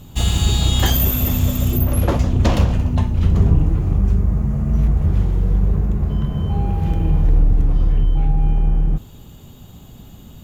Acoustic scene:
bus